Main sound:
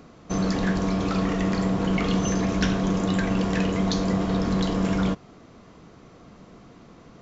pump